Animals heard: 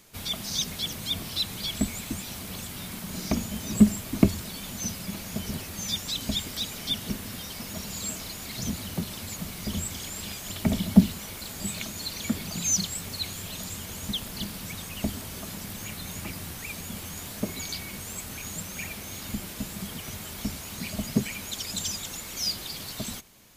Scarlet-chested Sunbird